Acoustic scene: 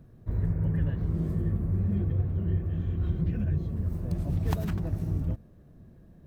car